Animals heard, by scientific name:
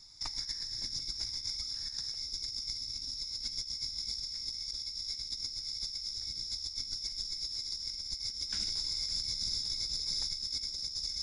Boana albopunctata